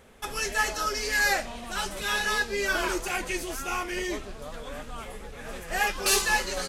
20150620 Bratislava protest 01
nazi skinheads in action 01, protest against islamisation of europe, bratislava-slovakia, main trainstation 20150620
binaural, documentary, police, protest, screaming, skinheads